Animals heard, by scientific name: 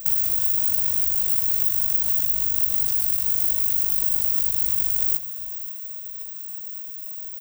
Antaxius spinibrachius